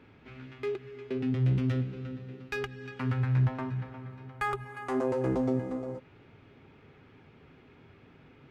Nice full spectrum sound for electronic music made in ablton
ableton, ambient, electronic, space, sylenth